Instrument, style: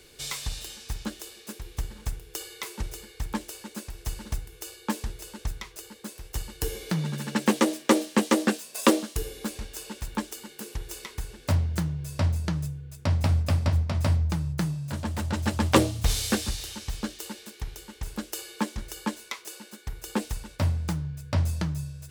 drum kit, afrocuban